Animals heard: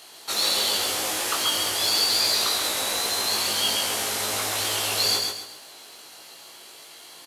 American Goldfinch